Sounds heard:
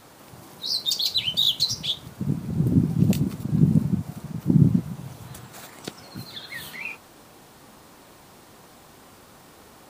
bird vocalization and bird call and bird song, bird, wild animals, animal